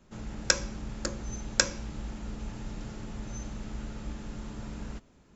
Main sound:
valve